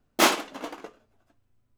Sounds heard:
crushing